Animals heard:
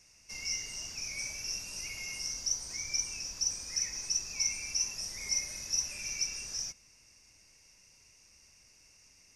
Elegant Woodcreeper, Hauxwell's Thrush, Plumbeous Pigeon, Solitary Black Cacique